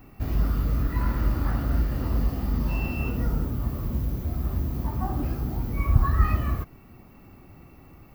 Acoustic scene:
residential area